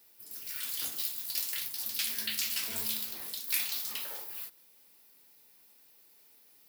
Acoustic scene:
restroom